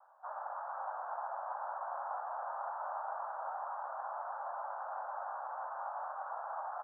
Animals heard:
unidentified bird